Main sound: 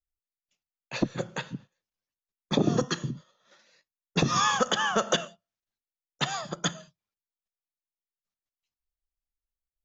cough